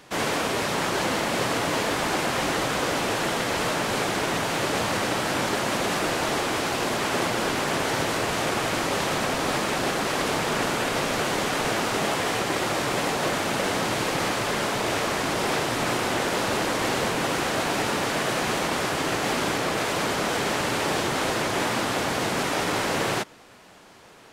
weir CU2
mono recording close up of water thundering down a weir.
from the top of the weir - recorded with a sennheiser ME66 onto a Tascam DR40
river, water, field-recording, weir